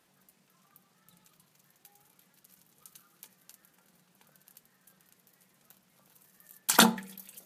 someone is taking a big shit